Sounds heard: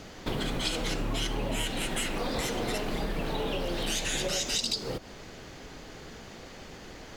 bird, wild animals, animal